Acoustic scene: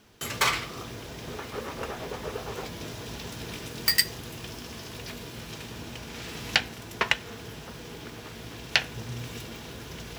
kitchen